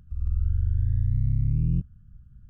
Virtual theremin sounds created with mousing freeware using the MIDI option and the GS wavetable synth in my PC recorded with Cooledit96. There was a limited range and it took some repeated attempts to get the sound to start. 4th voice option dry.
free, theremin